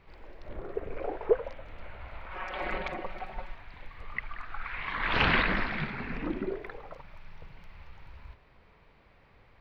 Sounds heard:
waves and surf, ocean, water